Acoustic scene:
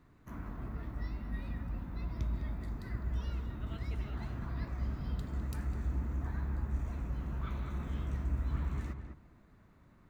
park